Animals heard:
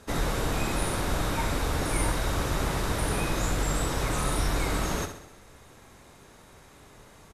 Steely-vented Hummingbird